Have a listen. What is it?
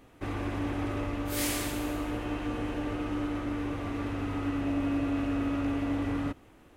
LA Streets_5th and Broadway_Evening_1-EDIT
Recorded in Los Angeles, Fall 2019.
Light traffic. Buses. Garbage truck. Indistinct voices. Pedestrians.